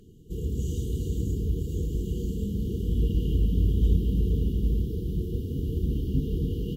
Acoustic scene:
residential area